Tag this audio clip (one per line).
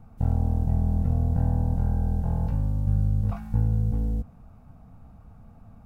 Bass
Bass-Line
Guitar
Live